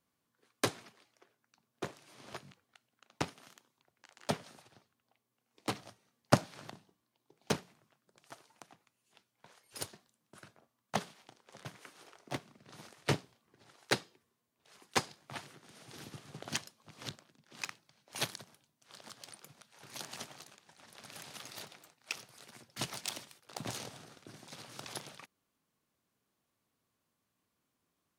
Woman messenger bag purse, drop pickup rummage handle
General foley sounds for a woman's bag
rummage, drop, purse, bag, woman